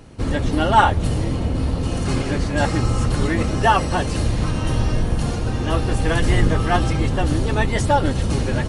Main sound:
truck